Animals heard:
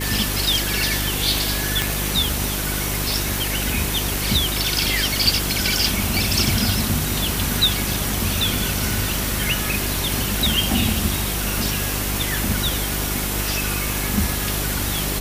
Scarlet-chested Sunbird